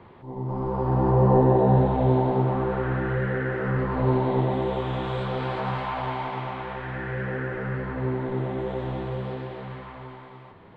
an ominous drone
drone, omenous